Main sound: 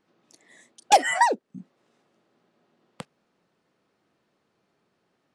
sneeze